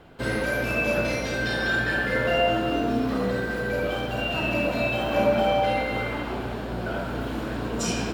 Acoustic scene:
subway station